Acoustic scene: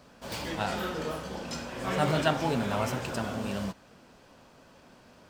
restaurant